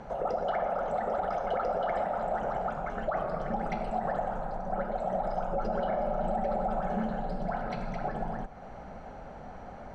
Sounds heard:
liquid